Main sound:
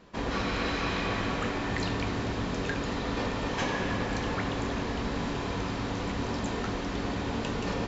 pump